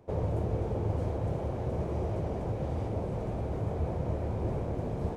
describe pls
Tube - to brixton 2
Travelling south on Victoria line. Quiet station announcements can be heard. Nearly empty carriage.
subway, train, tube, underground